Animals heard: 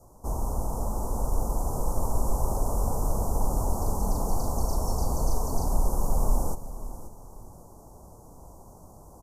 Black-capped Chickadee, Black-throated Green Warbler, Ovenbird